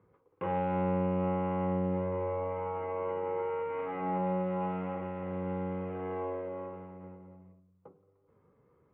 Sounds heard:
bowed string instrument, musical instrument, music